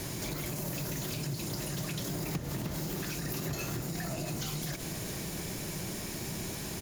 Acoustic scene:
kitchen